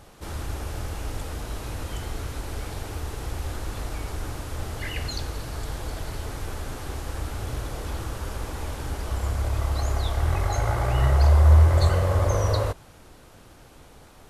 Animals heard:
Gray Catbird